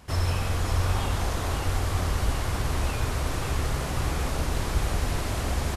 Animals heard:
Song Sparrow